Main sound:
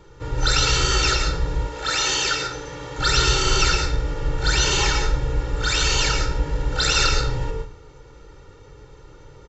slide rail